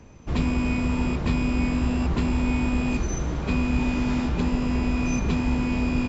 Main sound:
slide rail